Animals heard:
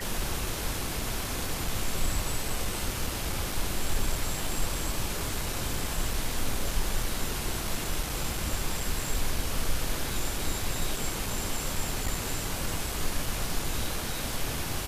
Golden-crowned Kinglet, Mountain Chickadee